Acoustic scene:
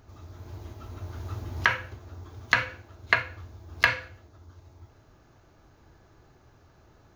kitchen